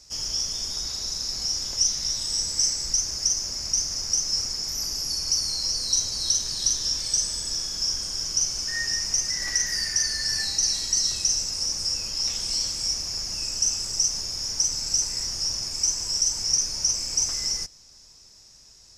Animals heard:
Black-capped Becard, Black-faced Antthrush, Black-tailed Trogon, Chestnut-winged Foliage-gleaner, Dusky-capped Greenlet, Dusky-throated Antshrike, Hauxwell's Thrush, Thrush-like Wren, unidentified bird